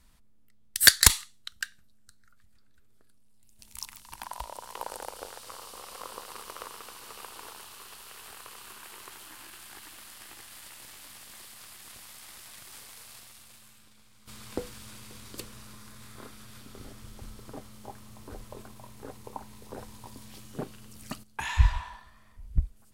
Cracking open a can of Diet Coke, pouring into a glass and chugging it down.
Recorded with a TASCAM DR-40